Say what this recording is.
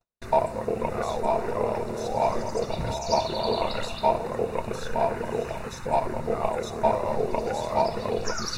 Vocal Experiment & Bird Sounds #1
Two rather strange tracks featuring looped and modified vocals (mine) and bird sounds. All sounds recorded and processed by myself.
sounds, creepy, strange, experimental, drone, abstract, bird, ambient, effect, vocal, weird